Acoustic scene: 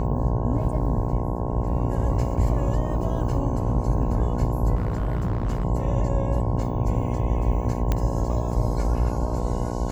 car